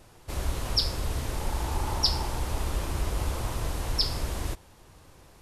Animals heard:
Eastern Phoebe, unidentified bird